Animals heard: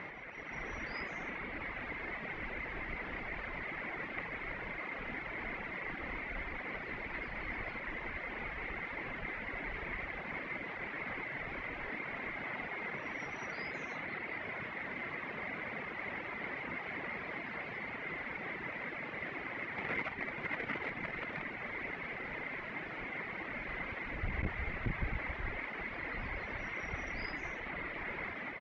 Black-throated Green Warbler, Yellow-rumped Warbler